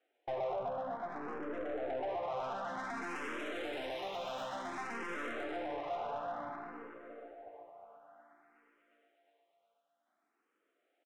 This soundwave is the synthesis of a guitar and a piano, both run through heavy distortion, and looped.
arp, music, electronica, techno